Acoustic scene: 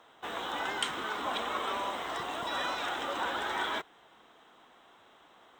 park